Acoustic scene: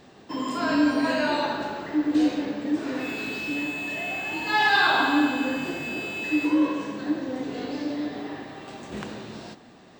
subway station